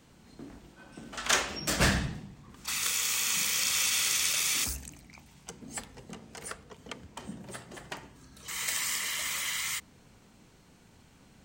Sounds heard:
door open close, running water